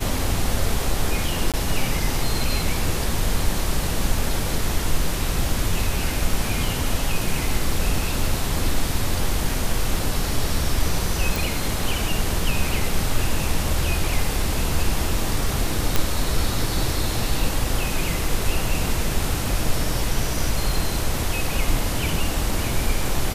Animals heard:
American Robin, Black-throated Green Warbler, Ovenbird